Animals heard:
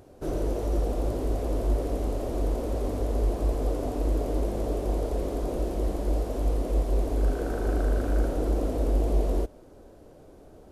Downy Woodpecker